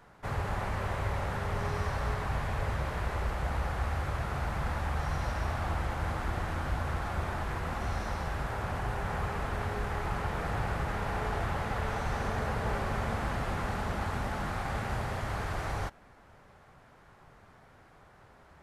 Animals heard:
Gray Catbird